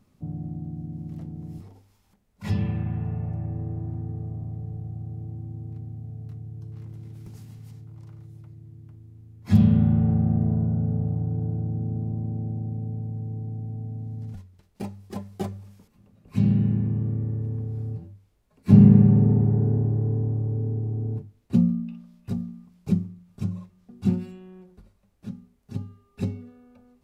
Acoustic guitar thrum
Making noises on the guitar.
jingle, thrum